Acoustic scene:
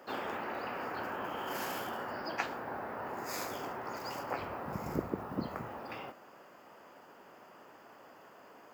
street